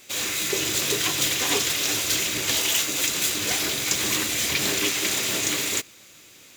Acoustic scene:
kitchen